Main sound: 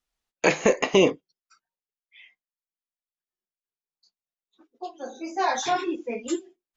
cough